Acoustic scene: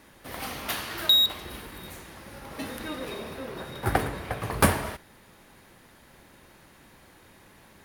subway station